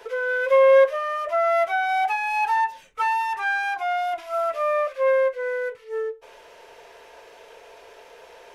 Flute - A natural minor - bad-timbre-staccato
Part of the Good-sounds dataset of monophonic instrumental sounds.
instrument::flute
note::A
good-sounds-id::7205
mode::natural minor
Intentionally played as an example of bad-timbre-staccato
neumann-U87, good-sounds, flute, Anatural, minor, scale